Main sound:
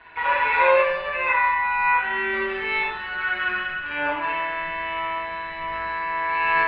violin